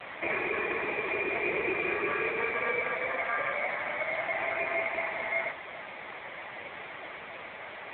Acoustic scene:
subway station